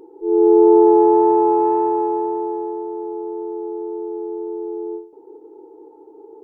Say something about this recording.
minimoog vibrating G#4
Short vibrating Minimoog pad